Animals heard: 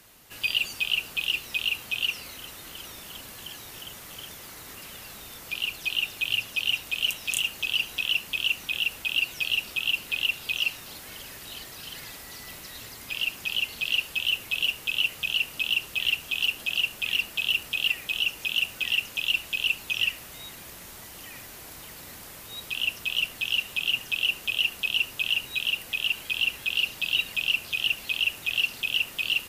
Pygmy Batis, Yellow-breasted Apalis